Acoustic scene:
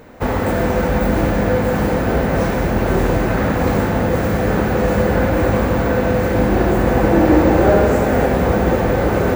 subway station